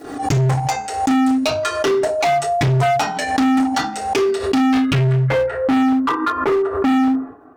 20140525 attackloop 78BPM 4 4 Analog 2 Kit mixdown6
This is a loop created with the Waldorf Attack VST Drum Synth. The kit used was Analog 2 Kit and the loop was created using Cubase 7.5. Each loop is in this Mixdown series is a part of a mixdown proposal for the elements which are also included in the same sample pack (20140525_attackloop_78BPM_4/4_Analog_2_Kit_ConstructionKit). Mastering was dons using iZotome Ozone 5. Everything is at 78 bpm and measure 4/4. Enjoy!
electronic, electro, dance, rhythmic, 78BPM, minimal, loop